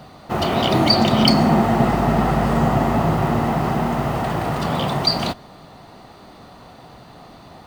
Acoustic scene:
residential area